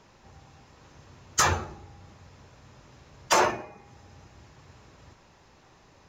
Simple effect of bullet that hits the car :) I just made it because I could not find it here.